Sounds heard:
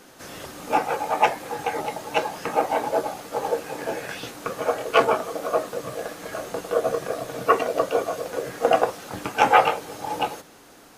writing, domestic sounds and home sounds